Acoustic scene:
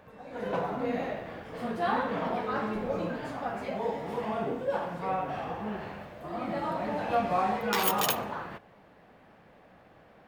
restaurant